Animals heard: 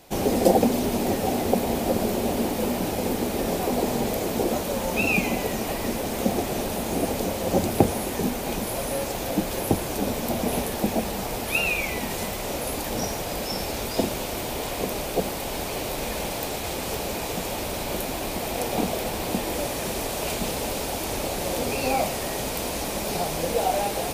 Common Buzzard